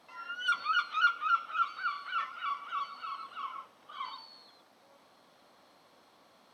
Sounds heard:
bird vocalization and bird call and bird song, bird, wild animals, animal